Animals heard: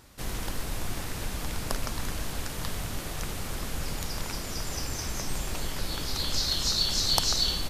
Blackburnian Warbler, Ovenbird